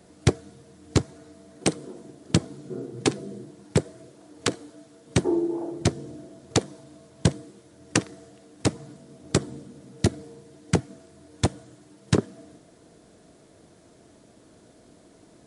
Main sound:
drip